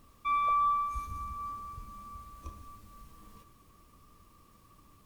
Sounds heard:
piano, keyboard (musical), musical instrument, music